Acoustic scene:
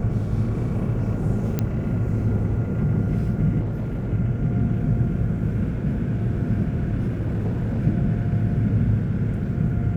subway